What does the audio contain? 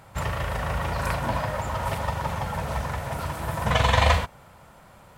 An early autumn morning in a settlement of Roma gypsies the Transsylvanian village of Țichindeal/Romania, basically just two mud roads with about 50 or so hovels in various states of disrepair.
The recorder is standing in the middle of the settlement, people are going about their business, some chickens can be heard. In the background, someone is harvesting walnuts by chaining a tractor to a tree and yanking at it.
Recorded with a Rode NT-SF1 and matrixed to stereo.